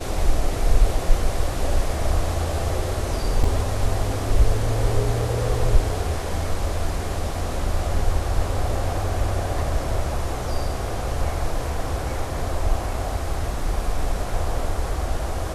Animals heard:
Red-winged Blackbird, unidentified bird